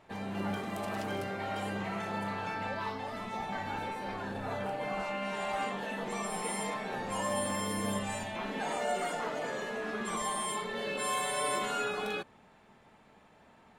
minutes before starting concert by Macau Chinesse Orchestra